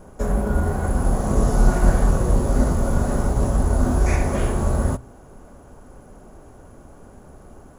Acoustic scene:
elevator